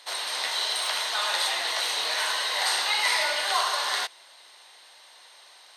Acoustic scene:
subway station